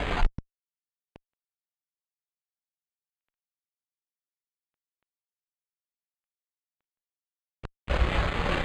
foley walking whitegravel side
walking on white gravel, recorded from left side of person
foley, side-on